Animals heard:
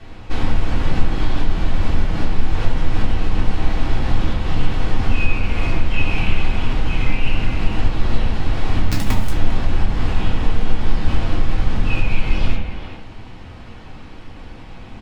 American Robin, Blue-headed Vireo